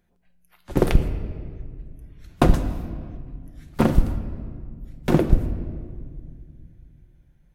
Falling body on floor, layered (pants filled with shoes + heavy stone), AKG2006 + Audacity